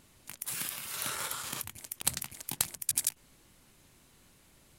Soundscape EBG Group3
Escola-Basica-Gualtar, Portugal, Soundscapes